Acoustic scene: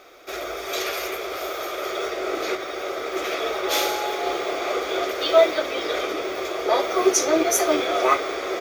bus